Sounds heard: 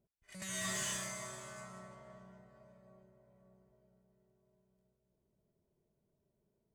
plucked string instrument, musical instrument, music